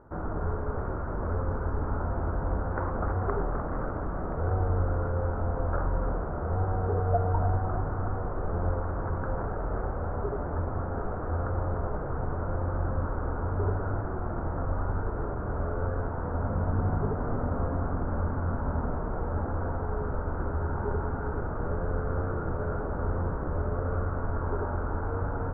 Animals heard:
Andean Motmot, Slate-throated Redstart